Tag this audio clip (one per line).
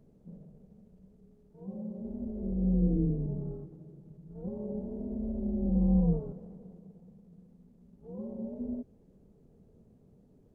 dish
low
pitched
processed
space
water
whale